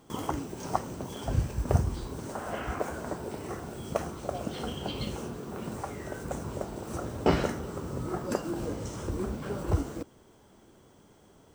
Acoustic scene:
residential area